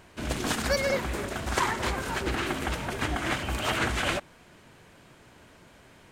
Burkina Ouagadougou Children playing football in the street
Year 2005
recorder sounddevives 744T
mics Stéréo AB ortf Neuman KM 140